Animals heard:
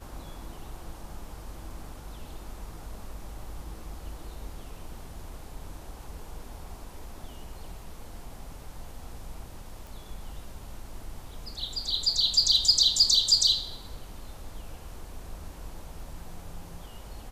Blue-headed Vireo, Ovenbird